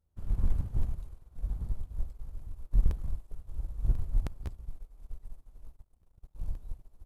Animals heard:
Hawaii Amakihi